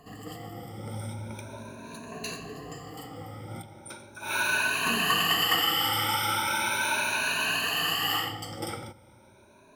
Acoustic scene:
cafe